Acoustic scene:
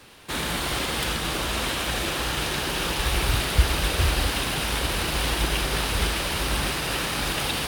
park